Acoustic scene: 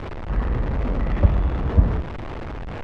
subway station